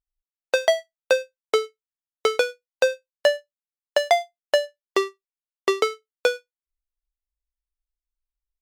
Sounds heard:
ringtone, telephone, alarm